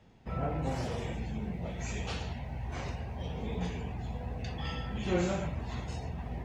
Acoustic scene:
restaurant